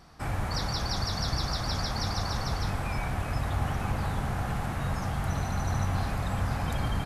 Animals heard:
Song Sparrow, Swamp Sparrow